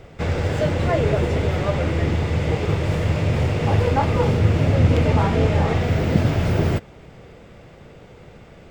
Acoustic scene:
subway